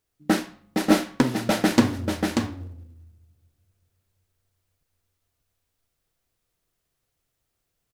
fill - 16str - toms
A straight drum fill with toms and snare. No crash.
drum, straight, toms, fill